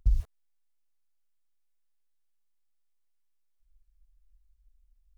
Dirty Tony's Kick Drum Mx 075
This is the Dirty Tony's Kick Drum. He recorded it at Johnny's studio, the only studio with a hole in the wall!
It has been recorded with four mics, and this is the mix of all!
realistic, raw, punk, tonys, drum, dirty, kit, kick, pack, tony